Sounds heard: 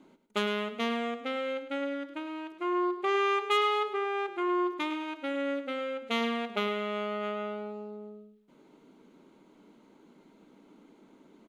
wind instrument and woodwind instrument, musical instrument, music